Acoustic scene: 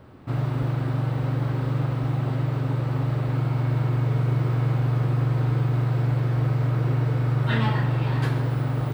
elevator